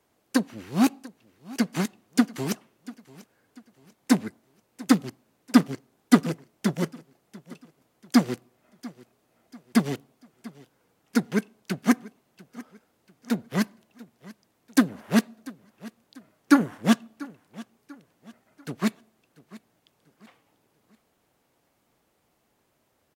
Some mediocre DJ scratch SFX - all done with my vocals, no processing.